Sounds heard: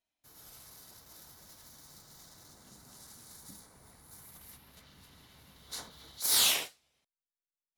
fireworks, explosion